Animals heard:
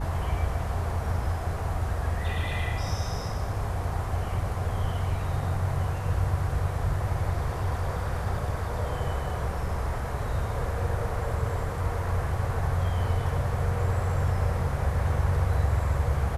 American Robin, Cedar Waxwing, Wood Thrush, unidentified bird